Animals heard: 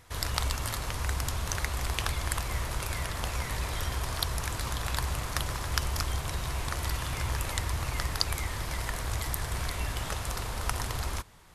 Northern Cardinal